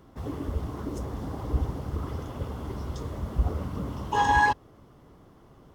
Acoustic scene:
subway